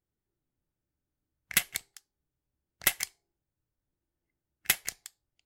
Taurus G2c Dry Trigger Pull
Dry firing my 9mm Taurus G2c. Multi-Purpose. Recorded indoors using a Blue-Yeti microphone. Cleaned in Audacity.
military, foley, dry, shooter, snap, trigger, dry-fire, Taurus, gun, glock, 9mm, pull, police, switch, out-of-ammo, reload, pistol